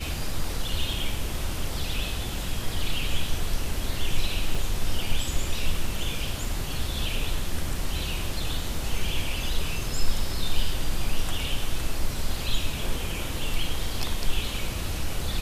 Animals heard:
Red-eyed Vireo, Song Sparrow